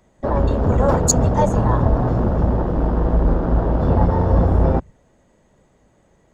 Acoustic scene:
car